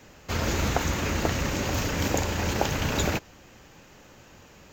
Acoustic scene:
street